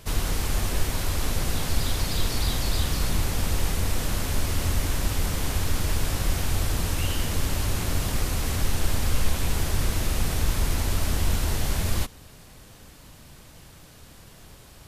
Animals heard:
Ovenbird, Unknown